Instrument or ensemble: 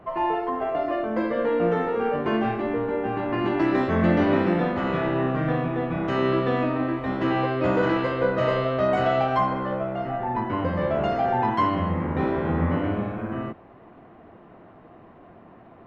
solo piano